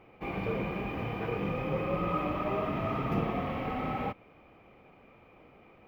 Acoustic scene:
subway